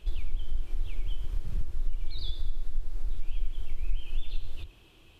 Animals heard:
American Robin, Blue-headed Vireo, Scarlet Tanager